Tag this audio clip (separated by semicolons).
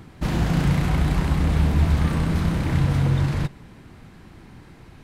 America; busy; intersection; medium; pedestrians; Peru; South; traffic